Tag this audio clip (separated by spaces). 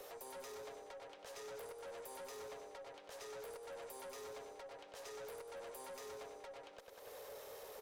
download-background-music prism music-loops loops download-music vlog-music sbt music-for-vlog music audio-library background-music free-vlogging-music electronic-music free-music-download vlog vlogger-music syntheticbiocybertechnology music-for-videos free-music free-music-to-use download-free-music vlogging-music